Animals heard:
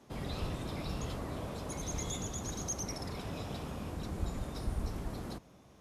Common Grackle, Downy Woodpecker, Red-winged Blackbird